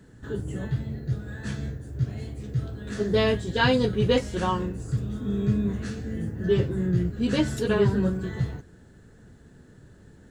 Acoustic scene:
cafe